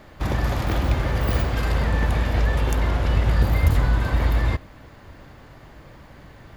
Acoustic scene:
street